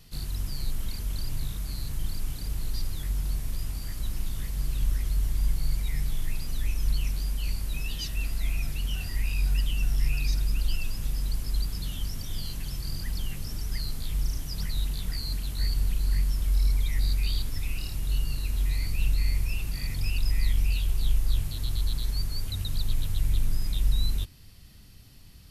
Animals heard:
Eurasian Skylark, Hawaii Amakihi, Red-billed Leiothrix